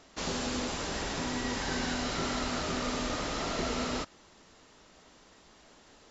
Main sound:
slide rail